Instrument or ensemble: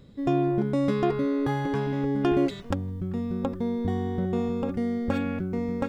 acoustic guitar